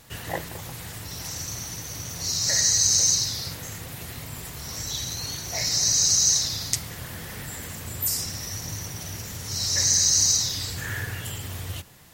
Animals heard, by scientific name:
Magicicada cassini